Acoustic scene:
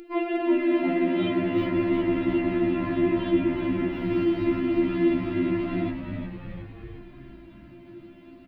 subway